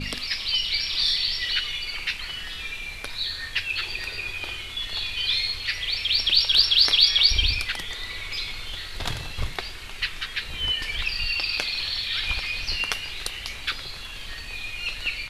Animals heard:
Apapane, Hawaii Amakihi, Iiwi